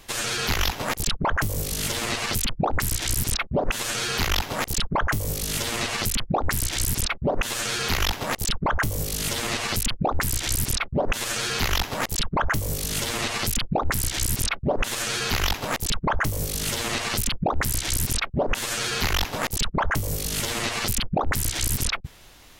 Custom programmed granular synthesis sampling instrument
bass, electro, electronic, experimental, glitch, granular, growl, processed, synth, wobble